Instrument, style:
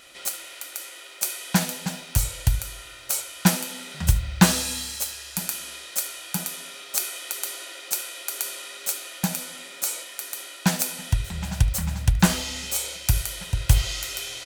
drum kit, jazz